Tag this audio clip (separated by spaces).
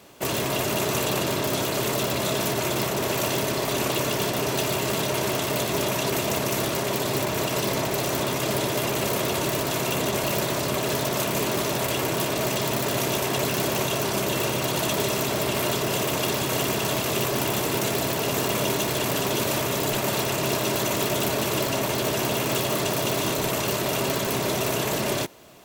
broken heater metal motor rattly